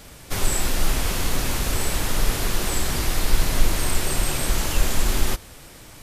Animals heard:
Golden-crowned Kinglet